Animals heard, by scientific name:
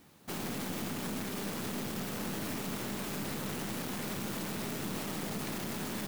Isophya clara